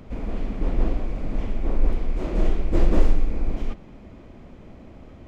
Moscow subway ambience omni
Inside the train in the Moscow Subway (Metro)
Recorded on Roland R-26 with omnidirectional mics
underground, metro, subway, field-recording, Moscow, ambience, train